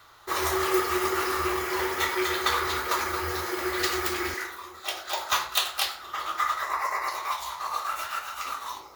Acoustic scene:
restroom